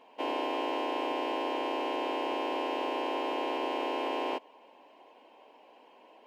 IMG 4348 1kl
the sample is created out of an image from a place in vienna
image, processed, synthesized, Thalamus-Lab